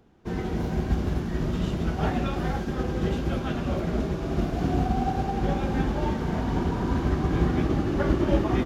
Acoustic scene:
subway